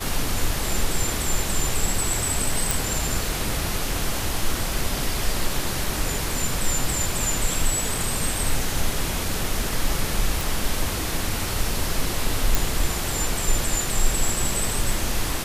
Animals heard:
Golden-crowned Kinglet, Red-breasted Nuthatch